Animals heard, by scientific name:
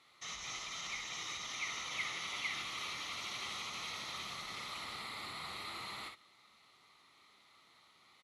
Neotibicen tibicen